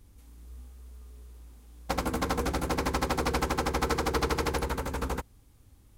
Recorded by me on a Tascam DR-05.
appliances, bosch, brew, brewing, cafe, coffee, espresso, machine, maker